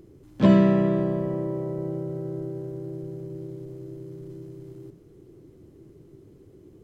used TAB: 01023x(eBGDAE)